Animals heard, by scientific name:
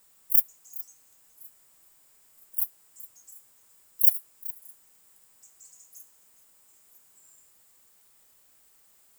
Pholidoptera griseoaptera